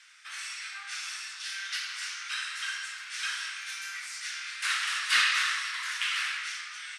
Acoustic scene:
cafe